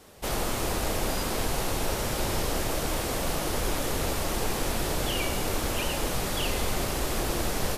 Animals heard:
American Robin, Pacific-slope Flycatcher